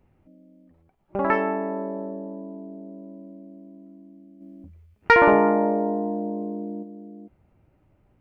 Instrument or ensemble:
electric guitar